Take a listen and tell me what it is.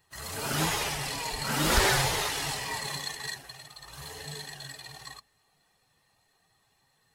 worn engine revving
Worn out Range Rover V8 engine revving. Recorded with Zoom H1
Engine, engine-rattle, V8, worn-engine